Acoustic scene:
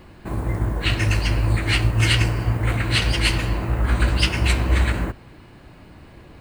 park